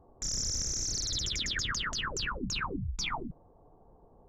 A slowing, retro sci-fi laser zap sound.